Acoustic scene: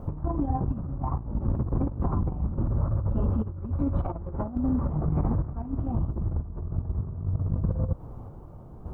bus